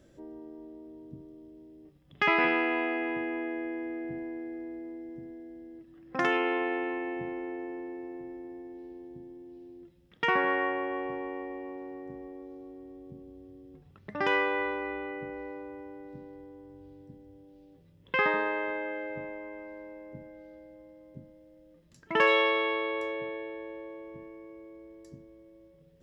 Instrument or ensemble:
electric guitar